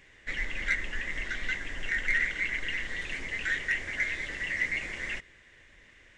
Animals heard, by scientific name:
Boana bischoffi, Scinax perereca, Sphaenorhynchus surdus